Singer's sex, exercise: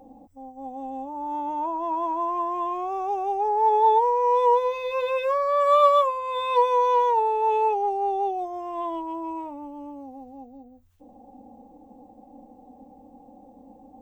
male, scales